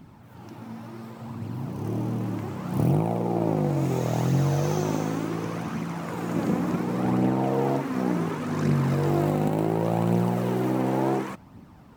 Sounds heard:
traffic noise and roadway noise, motor vehicle (road), vehicle